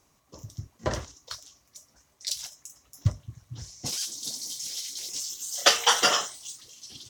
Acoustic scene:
kitchen